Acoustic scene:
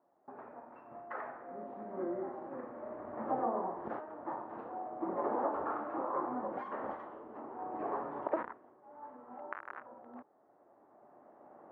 crowded indoor